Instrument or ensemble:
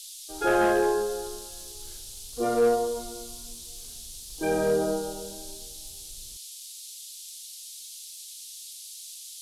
wind octet